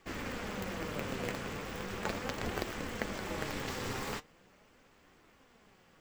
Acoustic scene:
street